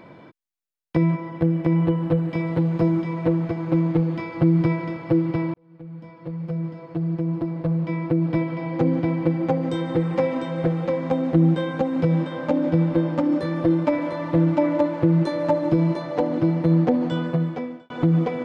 an arpeggios sample looped
made in fl studio